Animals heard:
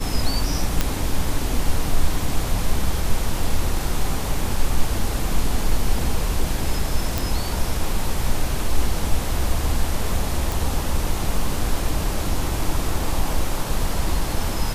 Black-throated Green Warbler